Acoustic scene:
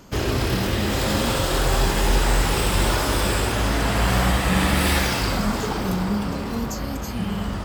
street